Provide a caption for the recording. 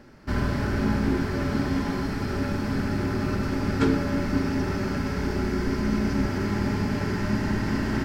AMB INT CONSTRUCTION FROM APARTMENT POV LOOP
Looping ambiance of Trucks and machinery building an apartment, early state, from inside another (finished) apartment by it. Recorded at approx. 5 meters from the window in front of the area with a Tascam Dr-40.
construction, engine, engines, inside, interior, machinery, truck, trucks